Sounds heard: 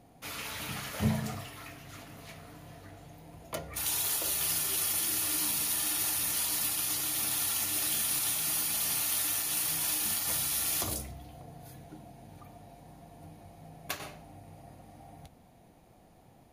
light switch, running water, toilet flushing